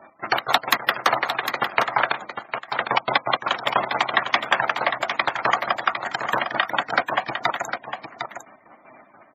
SR PELO RUNNING SOUND 2
I've created this funny sr pelo running sound. it's easy to create all you have to do is just slam your hands so many times as fast as you can to make it sound accurate.